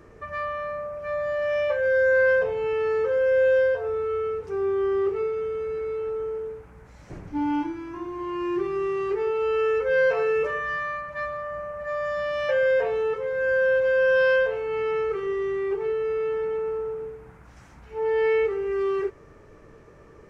Ralph Vaughn Williams' Six Studies in English Folk Song III practice performance session
clarinet, english, folk, practice, ralph, session, six, song, studies, vaughn, williams